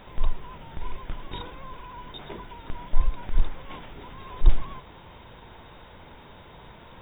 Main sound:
mosquito